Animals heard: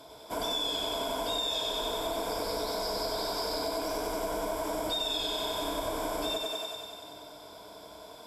Blue Jay, Common Yellowthroat